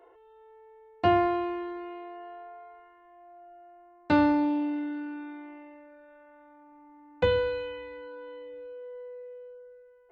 E Minor Phrygian Stacked thirds